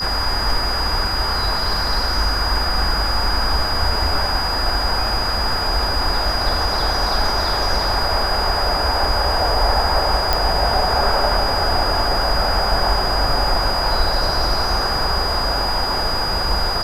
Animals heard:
Black-throated Blue Warbler, Blackburnian Warbler, Ovenbird